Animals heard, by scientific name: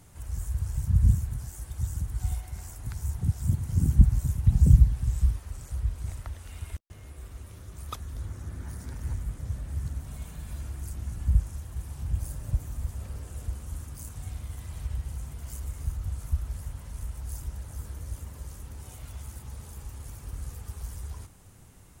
Chorthippus brunneus